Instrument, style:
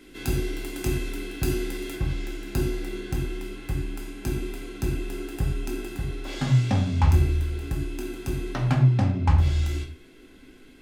drum kit, jazz